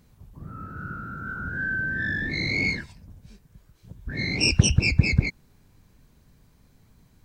Recording of breathing in plastic tube.